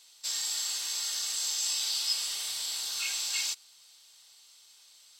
A hawk screeching at some distance. Probably a Cooper's Hawk.
field-recording, screech, hawk